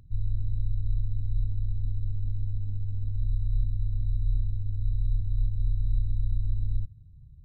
20151126 Fan On Off with Piezo 01
Recording turning the fan on and off with an acoustic-guitar piezo sensor between the fan and the floor.
industrial, whir, machinery, motor, mechanical, fan, machine